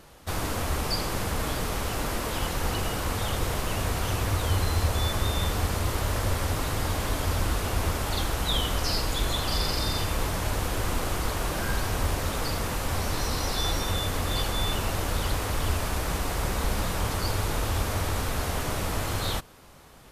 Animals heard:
Dusky Flycatcher, Fox Sparrow, Mountain Chickadee, Mountain Quail, Western Tanager